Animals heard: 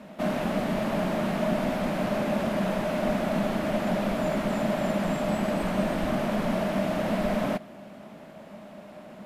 Golden-crowned Kinglet